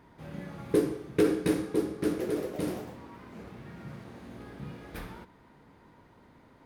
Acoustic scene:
cafe